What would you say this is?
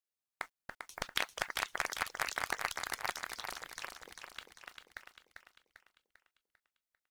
Crowd Clapping 1 1
Clapping, People, Sound, Cheering, Cheer, Clap, Foley, Crows, Person